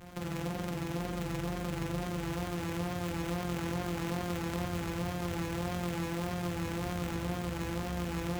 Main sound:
motorcycle